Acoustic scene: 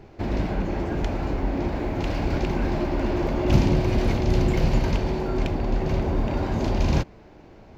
bus